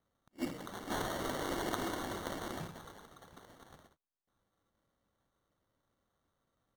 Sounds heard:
toilet flush, water, domestic sounds and home sounds